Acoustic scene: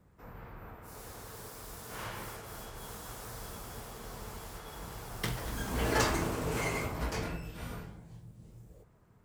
elevator